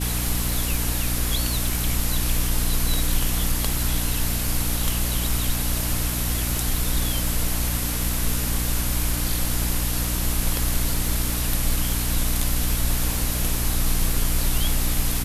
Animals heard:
Eurasian Skylark, House Finch